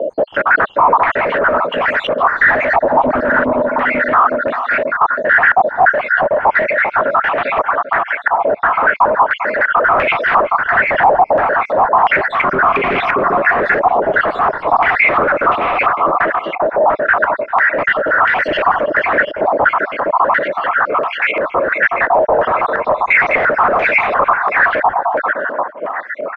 VHC S Traffic Canyon Morning 001
I stopped and recorded Los Angeles canyon traffic on my way to work. Nice selection of engines, cars, etc. Was on a hill, so engines pull harder going one way than the other.
Recorded with: Sound Devices 702t, Beyer Dynamic MC930 mics
city, drive, driving, morning